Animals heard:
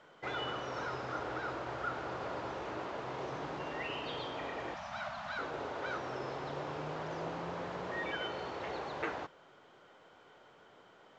American Crow, Wood Thrush